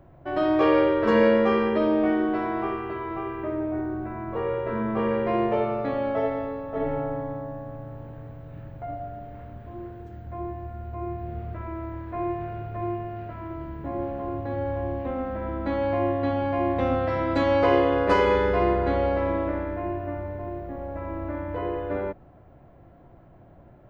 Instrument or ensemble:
solo piano